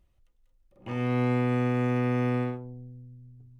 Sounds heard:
bowed string instrument, musical instrument, music